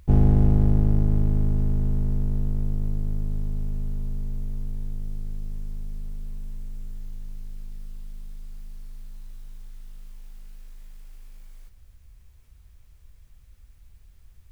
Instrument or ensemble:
fm piano